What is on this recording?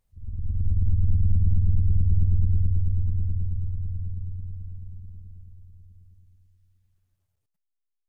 A creepy, bass heavy droning hit, made by a synth.